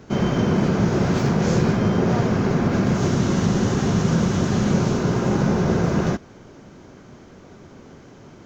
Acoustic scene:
subway